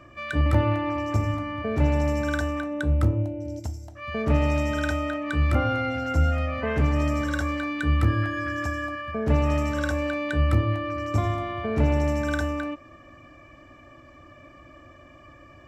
Desert Snake
High noon in snake town. Watch out for the eagles soaring overhead!
desert, game, music, loop, background, western, guitar, mexico, snake, trumpet, wild-west, cartoon, shaker, eagles